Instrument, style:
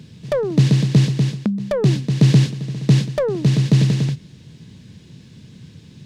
drum kit, funk